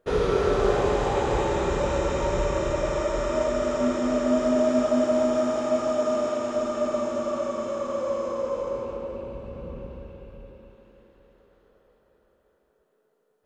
Just some examples of processed breaths from pack "whispers, breath, wind". This is a compilation of some granular timestretched versions of the breath-samples.